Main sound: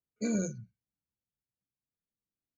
throat clearing